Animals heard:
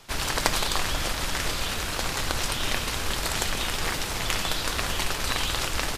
Red-eyed Vireo